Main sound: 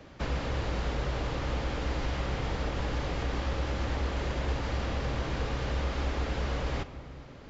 fan